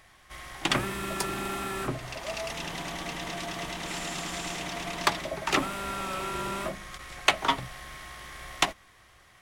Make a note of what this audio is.
Various mechanical clicks and whirrs from playing, rewinding VHS video tape player (2005). MiniDisc recorder with Sony ECM-DS70P.